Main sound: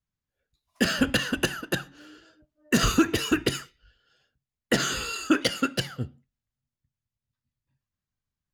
cough